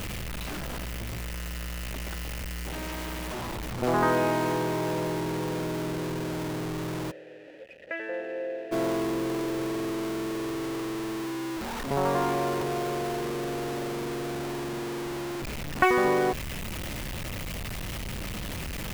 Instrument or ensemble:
electric guitar